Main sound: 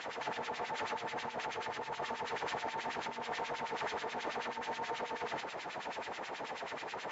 fan